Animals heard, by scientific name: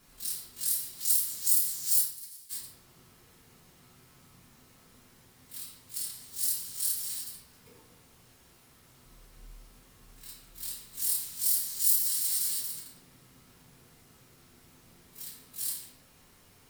Chorthippus dorsatus